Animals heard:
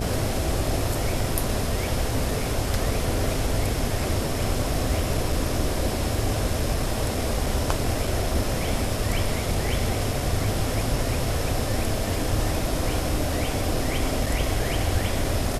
Northern Cardinal